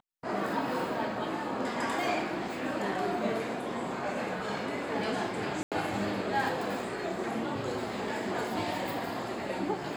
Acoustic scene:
restaurant